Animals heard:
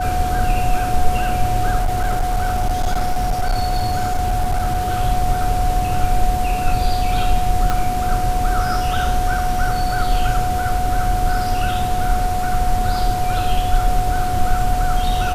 American Crow, American Robin, Black-throated Green Warbler, Red-eyed Vireo